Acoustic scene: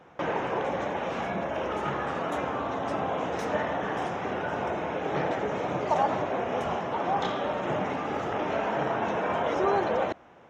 crowded indoor